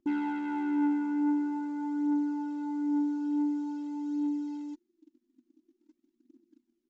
Dist Chr Dmj 2strs 12th up
Fretted 12th fret on the D (4th) string and the 11th fret on the G (3rd) string. Up strum.
distorted-guitar, lead-guitar, distortion, chords, guitar-chords, distorted, lead, guitar